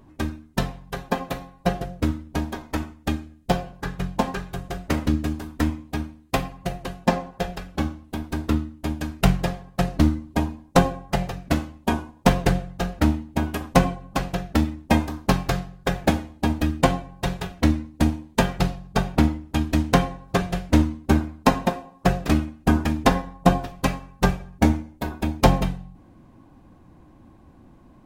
TwoDrumImprov 1 Jan 2019 Multitrack PitchChanges
Two djembes played by myself improvisationally. Sound has been modified by myself.
drum, djembe, beat, rhythm, pattern